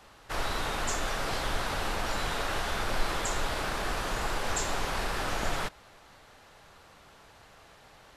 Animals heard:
Yellow Warbler